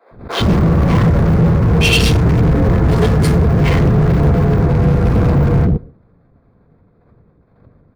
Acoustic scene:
subway